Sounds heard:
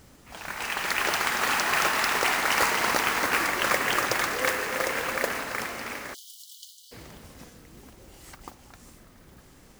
applause, crowd, human group actions